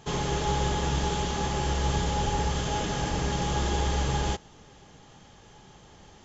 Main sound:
fan